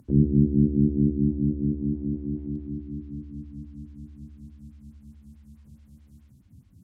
The first eight notes are on the low A, the next four sets of five notes each from the D G C and F strings, and the rest on the high Bb string. If these are useful to you, or if I decide I need to, I will record a set with a growly tone and vibrato.
contrabass, electric-fretless-bass